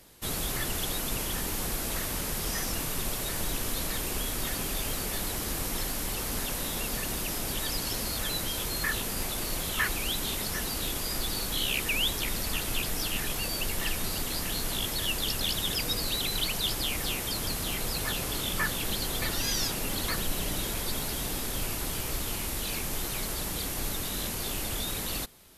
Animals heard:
Erckel's Francolin, Eurasian Skylark, Hawaii Amakihi, House Finch